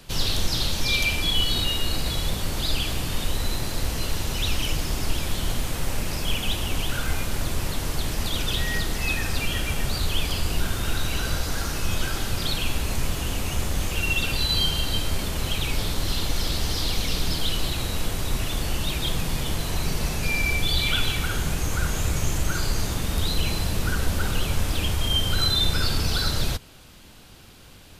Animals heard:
American Crow, Black-and-white Warbler, Chestnut-sided Warbler, Eastern Wood pewee, Hermit Thrush, Ovenbird, Red-eyed Vireo